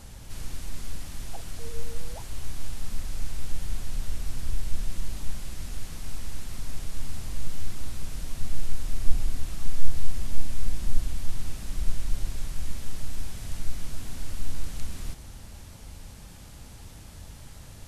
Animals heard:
Hawaiian Petrel